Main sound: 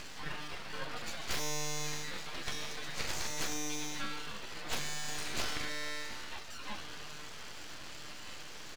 violin